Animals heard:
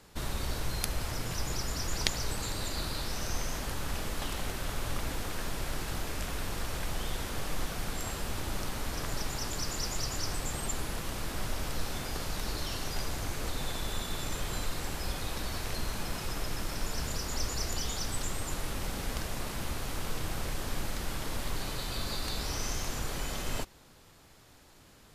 Black-throated Blue Warbler, Blackburnian Warbler, Golden-crowned Kinglet, Red-breasted Nuthatch, Winter Wren